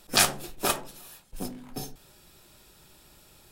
delphis EMPTY TUBE LOOP #095
EMPTY DIFFERENT TUBES WITH SOAP SHAMPOO OR JELLY
tubes, jelly, bpm, 95